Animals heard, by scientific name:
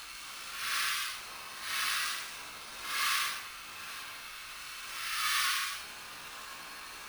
Poecilimon mytilenensis